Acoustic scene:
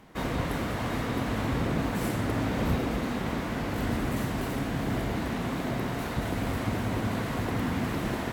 subway station